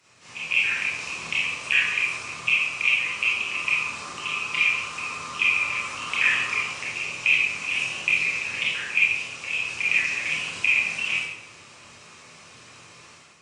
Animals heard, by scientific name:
Boana bischoffi, Rhinella icterica, Sphaenorhynchus surdus